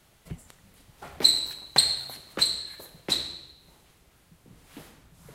Sound Description: Quitschende Schuhe auf Fliesen - squaking shoes on floor
Recording Device: Zoom H2next with xy-capsule
Location: Universität zu Köln, Humanwissenschaftliche Fakultät, Gebäude 213, Erdgeschoss
Lat: 50°56'1"
Lon: 6°55'13"
Date Recorded: 18.11.2014
Recorded by: Patrick radke and edited by Vitalina Reisenhauer
2014/2015) Intermedia, Bachelor of Arts, University of Cologne